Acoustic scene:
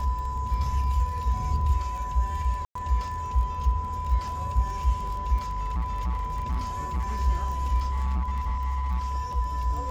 car